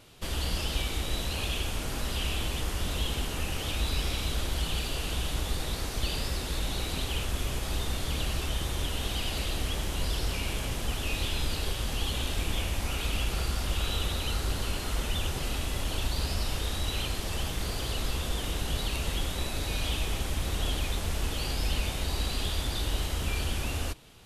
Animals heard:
Eastern Wood-Pewee, Red-eyed Vireo